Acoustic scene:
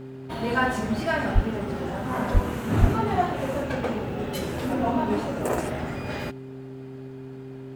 restaurant